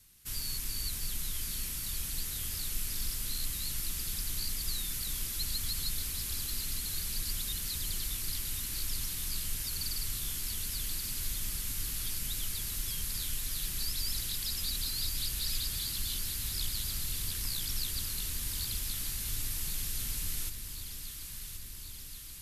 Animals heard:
Eurasian Skylark